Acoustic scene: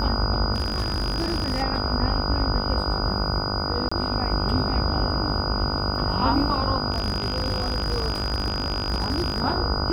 park